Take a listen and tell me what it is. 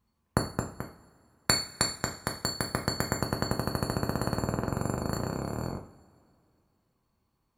another bottle rec
percussivesounds, experimenting, bottles